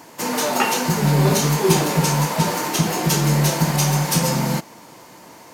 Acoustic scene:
cafe